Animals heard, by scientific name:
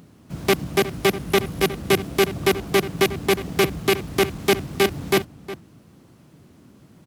Kikihia muta